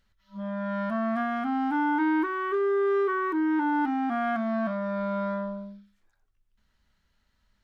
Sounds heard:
wind instrument and woodwind instrument, musical instrument, music